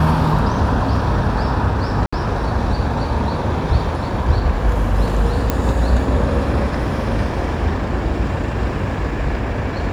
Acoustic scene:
street